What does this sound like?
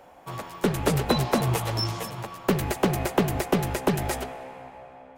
muvibeat2 130BPM
made with vst instruments
background, beat, scary, background-sound, drama, drone, ambience, deep, dramatic, sci-fi, suspense, dark, movie, spooky, film, hollywood, horror, trailer, music, cinematic, thriller, soundscape, atmosphere, mood, pad, ambient, thrill